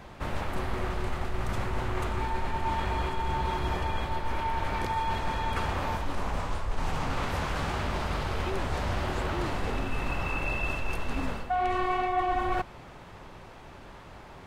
20131119 Street Novosib academ
Novosovirsk, academ gorodok street noise. Freight train leaves. Train whistle.
Recorded: 2013-11-19
XY-stereo.
Recorder: Tascam DR-40
ambiance, ambience, ambient, atmosphere, city, field-recording, noise, soundscape, street, train, train-whistle, whistle